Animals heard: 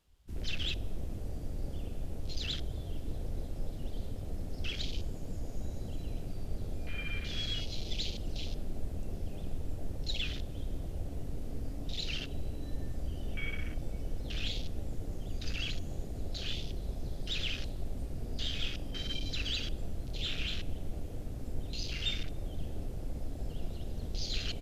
Black-capped Chickadee, Hermit Thrush, Ovenbird, Red-eyed Vireo